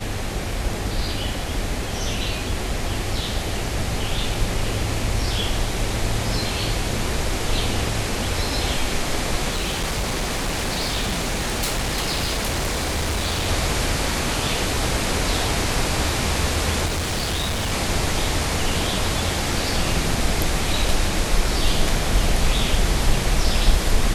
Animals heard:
Red-eyed Vireo